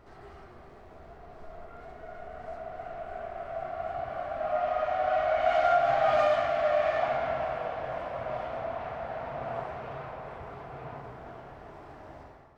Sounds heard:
race car and auto racing, car, motor vehicle (road), vehicle